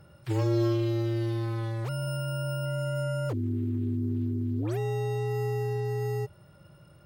DootDaDoot transformation
ASPMA, experimental, frequency-scaling, frequency-stretching, transformation